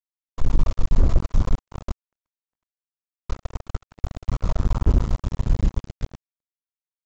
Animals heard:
Canada Goose